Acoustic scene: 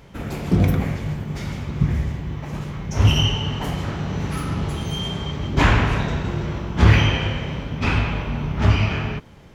elevator